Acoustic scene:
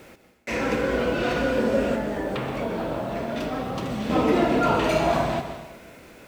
restaurant